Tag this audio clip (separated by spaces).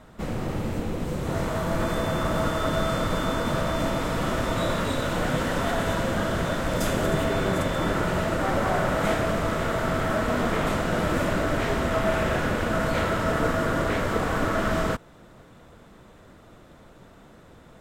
Airport ambience environment field-recording people relaxing ttsvoice voice